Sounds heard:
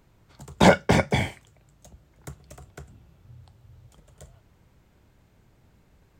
keyboard typing